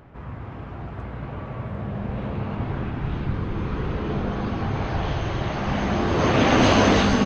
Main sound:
airplane